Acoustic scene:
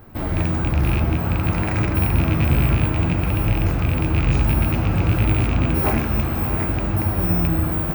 bus